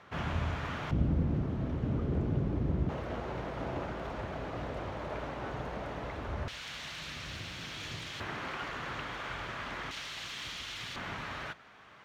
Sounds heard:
thunder, rain, water, thunderstorm